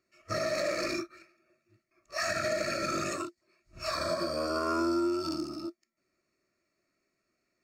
Zombie groans
Recorded my voice with ATR2100 Microphone, lowered pitch and applied slight chorus effect in FL Studio.
growl, solo, moaning, moan, beast, single, snarl, angry, undead, dead-season, monster, male, zombie